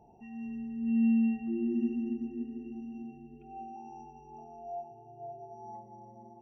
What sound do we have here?
An abstract soundscape created in Zebra depicting a melodic interpretation of radio wave transmission in outer space.
synthesized, abstract, soundscape, Zebra